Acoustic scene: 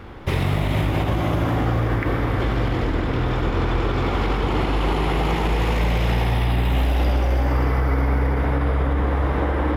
street